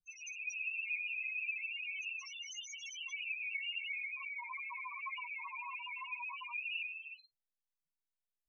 Rolling pebbles enhanced 4
These sounds are produced by the instrument called rainstick. It has little pebbles inside that produce some interesting slide noises when held upside down or inclined.
I hope they can help you in one of your projects.
recording, Indoor-recording, device, format, rainstick, instrument, smartphone, handheld, LG